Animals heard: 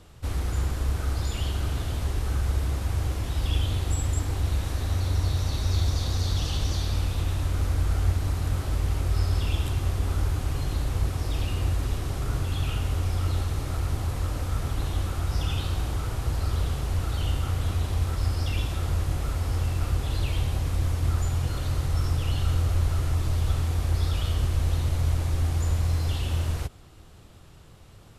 American Crow, Black-capped Chickadee, Ovenbird, Red-eyed Vireo